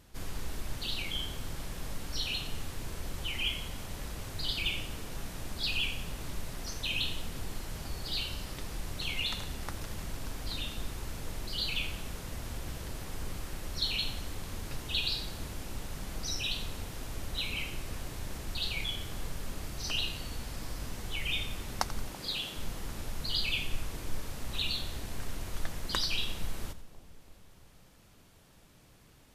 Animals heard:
Black-throated Blue Warbler, Red-eyed Vireo